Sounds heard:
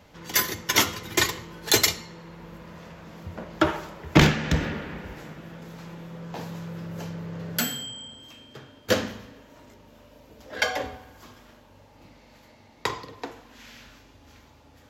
cutlery dishes, microwave